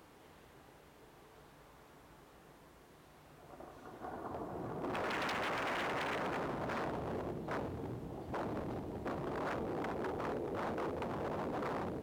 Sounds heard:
thunder, rain, water, thunderstorm